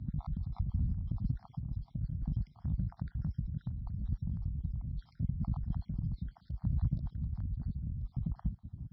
Low Rumble
Found while scanning band-radio frequencies.